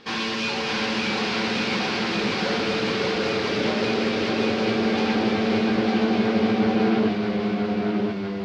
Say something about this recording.
sound of the birds in SUN
future, radio, space, wave